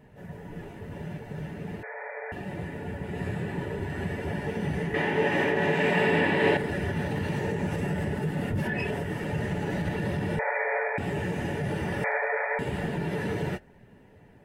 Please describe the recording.
cello played with the bow on the bridge and with muted strings (by the left hand) / variations in bow pressure and partials of the strings (sul ponticello) / crackling rosin / recorded at very close distance with Zoom H4N build in microphones
bow, bridge, cello, noise, alternative